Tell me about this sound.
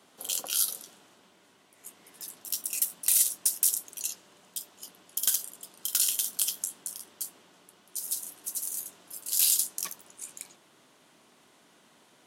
The sound of small stones
small, sound